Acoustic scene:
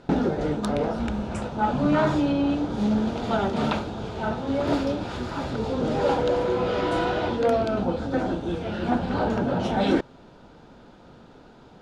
crowded indoor